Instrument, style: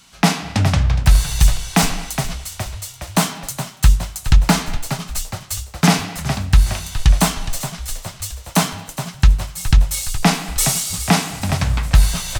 drum kit, rock